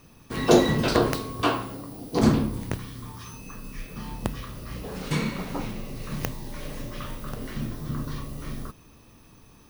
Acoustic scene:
elevator